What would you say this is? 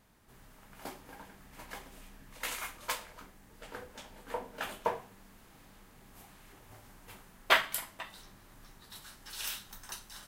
Sound of different first aid stuff